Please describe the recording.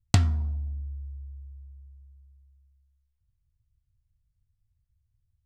SRBP TOM 003
Drum kit tom-toms sampled and processed. Source was captured with Electrovice RE-20 through Millennia Media HV-3D preamp and Drawmer compression. This sample's tuning is from the drumkit as recorded and it would probably benefit from being pitched down a tone or so.
drum, drums, kit, real, sample, tom, toms